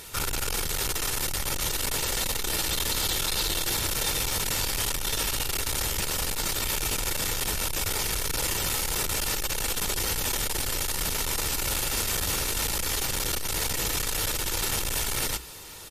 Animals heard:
Blue Jay, Hermit Thrush, Ovenbird